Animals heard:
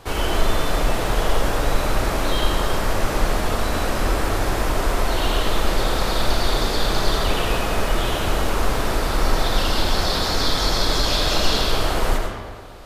Eastern Wood pewee, Hermit Thrush, Ovenbird, Red-eyed Vireo